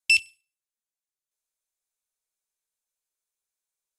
Store Scanner Beep
Background noise removed, normalized to zero, clip includes just the beep, and a light reverb applied to keep it from sounding too harsh.
Perfect as a foley for a scene with someone scanning items over a scanner at the cash register.
Thanks to bsumusictech for the original recording.
barcode, beep, scanner, store